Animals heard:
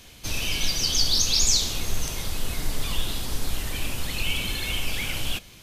American Robin, Chestnut-sided Warbler, Ovenbird, Red-eyed Vireo, Rose-breasted Grosbeak, Veery, Wood Thrush, Yellow-bellied Sapsucker